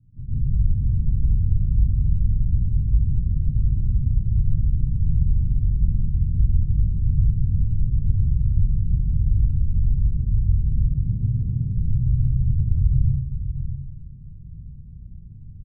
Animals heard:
unidentified bird